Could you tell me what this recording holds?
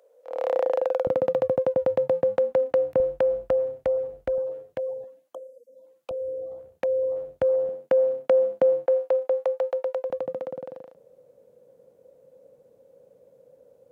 FX Sine Bounce Phased Panned 001
A simple sine wave modulated using an LFO on its amplitude, with the frequency of that LFO in turn being modulated by an envelope. The sound is panned and also phase shifted to alter the spacial presence as it moves.